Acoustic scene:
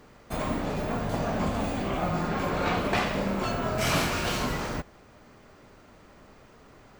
cafe